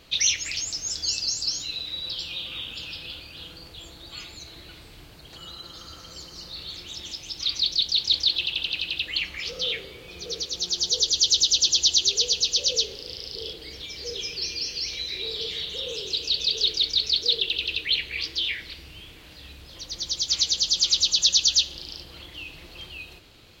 Linnunlaulu, lintuja metsässä / Birdsong, birds singing lively in the woods in the early summer, e.g. chaffinch, tree pipit, wood pigeon
Linnut laulavat vilkkaasti metsässä, alkukesä, mm. peippo, metsäkirvinen, etäällä sepelkyyhky.
Paikka/Place: Suomi / Finland / Lohja, Karkali
Aika/Date: 22.05.1992